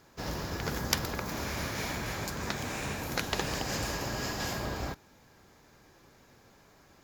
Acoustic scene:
street